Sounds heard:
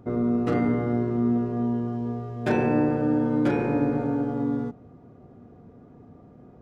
musical instrument, music